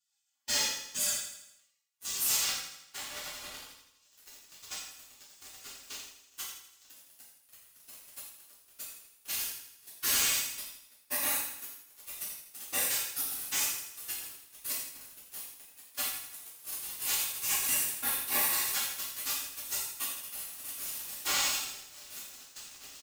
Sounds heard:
cutlery dishes, footsteps, microwave, running water